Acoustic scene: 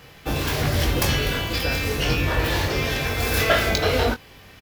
restaurant